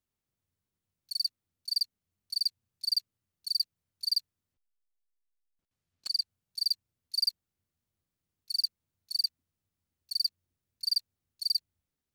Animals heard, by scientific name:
Gryllus campestris